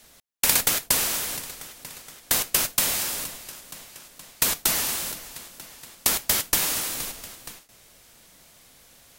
drum-like rhythm created from noise